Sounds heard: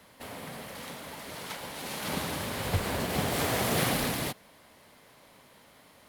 waves and surf, ocean, water